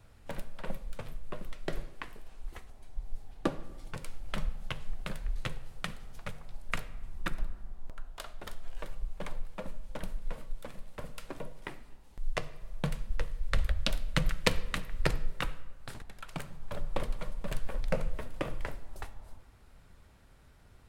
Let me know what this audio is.
Walking stairs with shoes: various speed of walking with heel shoes up and down some wood staris
feet, stairs, walking, staircase